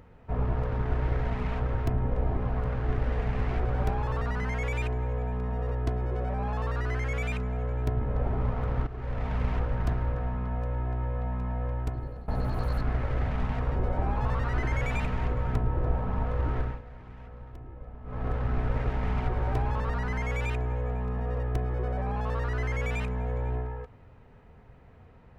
Space Ambience made in Reaper for a class assignment.
ambient, drone, sc-fi, space